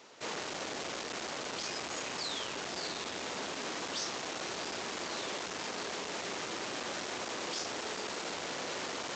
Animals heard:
Rufous-collared Sparrow